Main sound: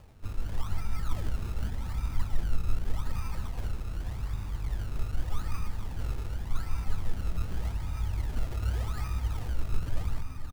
mosquito